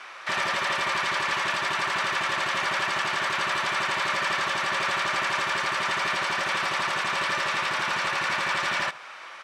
Go kart start
The 6.5HP drift 2 go-kart starts on the second pull
Go, kart, start